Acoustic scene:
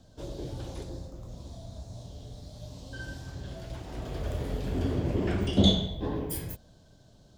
elevator